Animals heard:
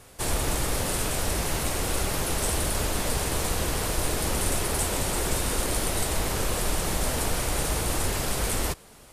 Orange-crowned Warbler